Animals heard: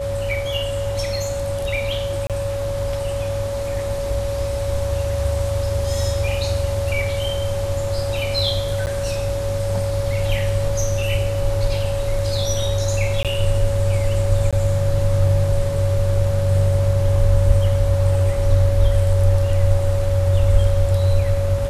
Gray Catbird